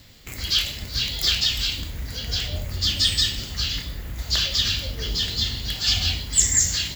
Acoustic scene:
park